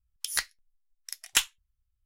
Carbonated can opening
I hold a carbonated can to my microphone and open it in two motions, one to release the pressure, and the other to open the hole the rest of the way. This was a 12oz (355ml) standard soda can (specifically Moxie) held in my hand a few inches from the mic, with some slight ambient humming removed in Audacity afterward.